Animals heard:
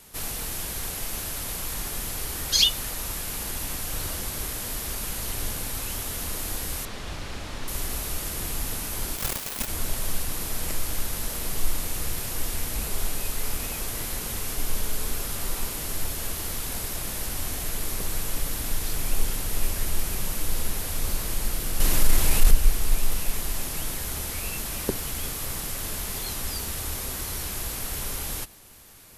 Eurasian Skylark, Hawaii Amakihi